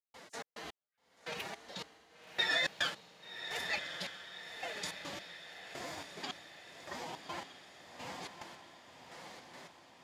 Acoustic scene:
park